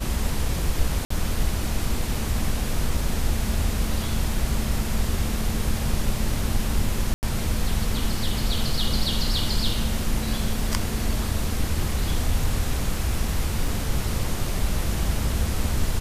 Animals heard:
Golden-crowned Kinglet, Ovenbird, Yellow-bellied Flycatcher